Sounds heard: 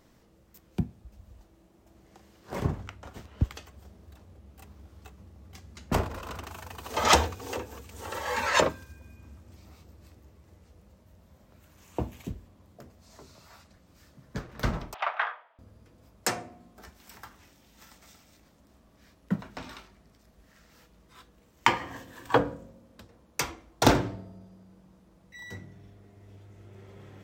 cutlery dishes, door open close, light switch, microwave